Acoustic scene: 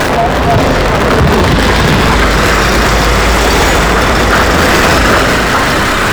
street